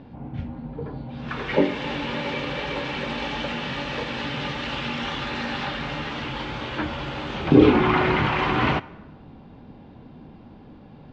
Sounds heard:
footsteps, running water, toilet flushing